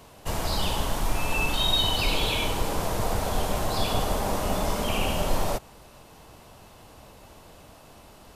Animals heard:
Hermit Thrush, Red-eyed Vireo